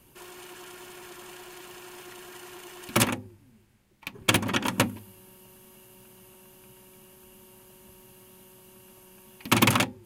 Automatic tapedeck rewind, fastforward, play
Electromechanical sounds of an automatic audio tape deck being rewound, fastforwarded and played briefly. This deck has digital controls that engage the play head and automatically stop at the end of the tape.
cassette, electric, electrical, machine, mechanical, motor, playback, solenoid, tape, whir